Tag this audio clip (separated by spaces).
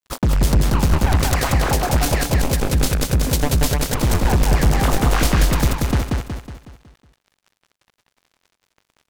electronic bass modular synth kick beat digital techno snare synthesizer